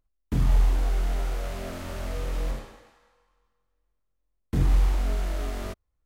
Growling Synth
The booms/growls/roars, what ever you like to call them, in this file goes from C to C in case you want it to be key spesific.
sfx, synth, Monster, growl, roar, boom, sample